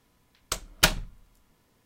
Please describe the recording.
A house door closing